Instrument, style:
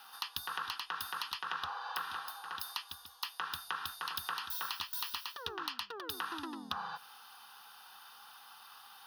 drum kit, afrobeat